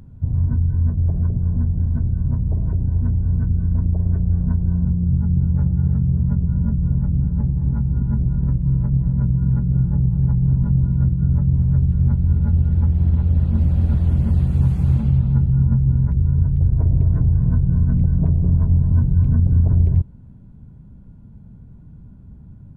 Typical ambient music often found in surreal gallery exhibitions or pretentious art films. Kept it low quality on purpose to further enhance the rawness.
ambient, low, cruel, bass, dark, exhibition, gallery, art